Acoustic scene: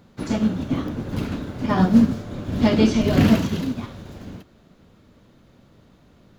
bus